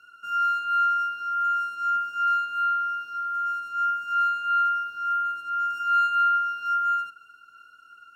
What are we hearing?
crystal frotte3-fa
My grandmother's cristal glasses, rubbed with a wet finger. It sounds. Stereo recording.
crystal, glass, soft